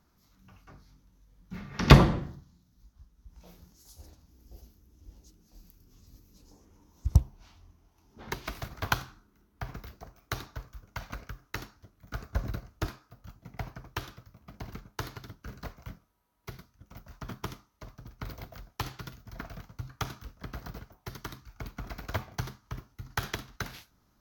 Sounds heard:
door open close, keyboard typing